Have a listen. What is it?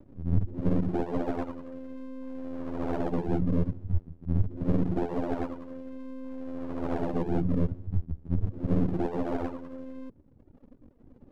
Patch2a 10s mono
Part of a little private dare with user gis_sweden.
This is my challenge to him.
Patch created with one sine oscillator doing FM on a low pass filter and an LFO at 0.25Hz also modulating the filter.
I specified the sound to be 10s long, but just realized that this will not be loopable. Will upload also a longer version which will be loopable.
filter-FM, kamiooka, modular, synth, virtual-modular, VST, VST-modular